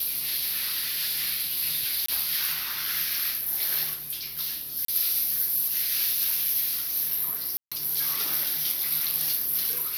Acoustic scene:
restroom